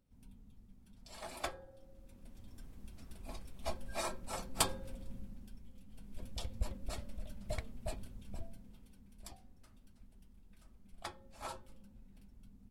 wood stove damper 01
I mess around with the damper on a wood stove as it burns. You can hear it heating up in the background.
scratch, metal, flame, bang, stove, fireplace, burn, pull, heat, fire, flames, burning